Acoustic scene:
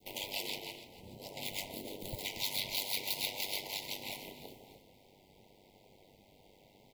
restroom